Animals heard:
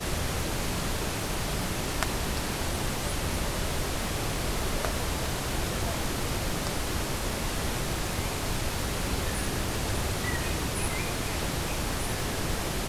Yellow-backed Oriole